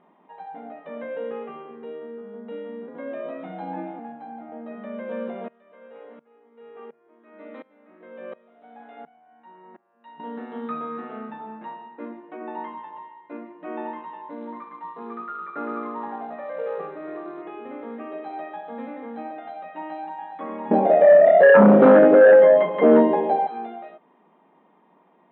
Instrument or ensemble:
solo piano